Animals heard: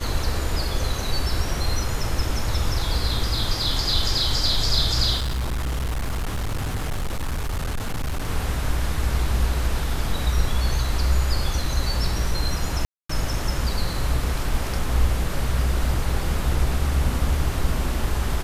Ovenbird, Winter Wren